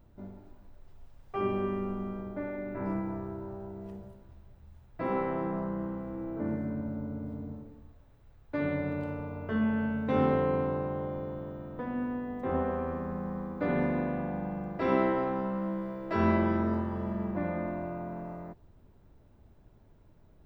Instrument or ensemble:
solo piano